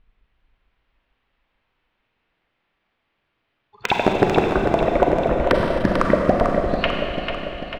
Quick flopping of a tongue outside a mouth. Done to make a scary effect in a nightmare where someone's starting to have white eyes and moves its tongue incontrollably.
Recording by Víctor González.
clapping, rapid, Tongue, flicker